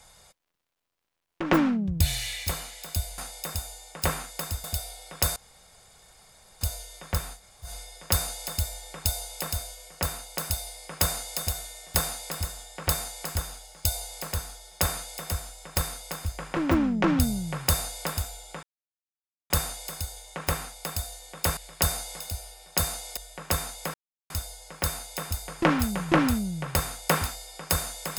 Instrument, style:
drum kit, rock